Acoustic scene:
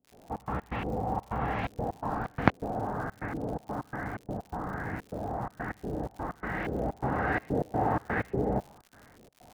residential area